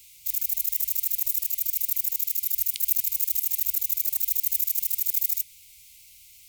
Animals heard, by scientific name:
Vichetia oblongicollis